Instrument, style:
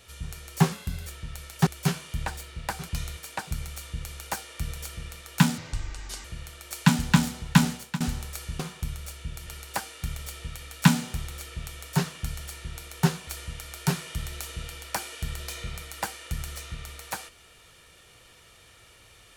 drum kit, latin